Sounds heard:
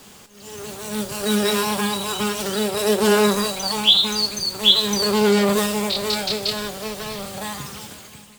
buzz, bird, insect, wild animals, animal